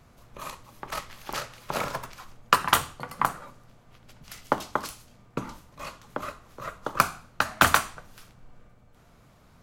Seamstress' Large Scissors
Recorded at Suzana's lovely studio, her machines and miscellaneous sounds from her workspace.
scissors, Seamstress, sewing, serger, tone, button, clothing, machine, fashion, design, hanger, room, fan, Large